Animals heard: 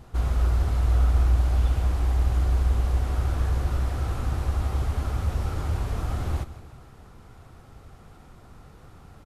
American Crow